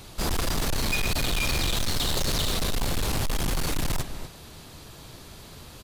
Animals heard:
Blue Jay, Ovenbird